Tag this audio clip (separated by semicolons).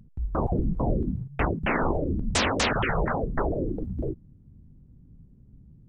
digital; synthetic; additive; synth; synthesizer; weird; noise